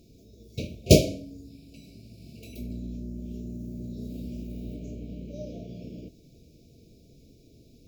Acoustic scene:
kitchen